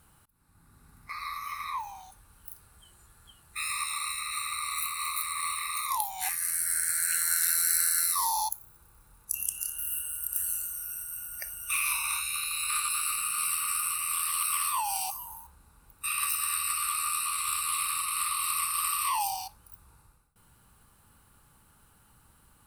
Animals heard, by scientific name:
Magicicada septendecim